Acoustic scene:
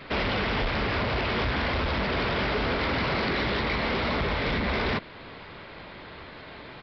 park